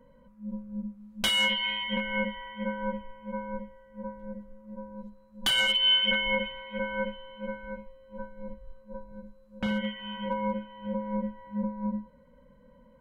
Hit metal pan cover bell vibration deep
Beating metal pan's cover with a wooden stick. Very similar with the bell sound. Long, bright and clear sound. Recorded on Zoom H6's shotgun mic.
bell, cover, deep, hit, metal, pan, stick, vibration, wooden